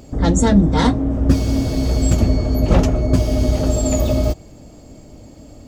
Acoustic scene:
bus